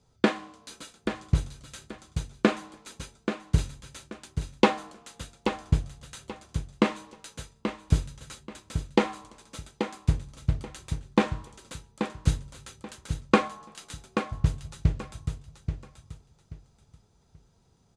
Hihat11 8m 110bpm
Acoustic drumloop recorded at 110bpm with the h4n handy recorder as overhead and a homemade kick mic.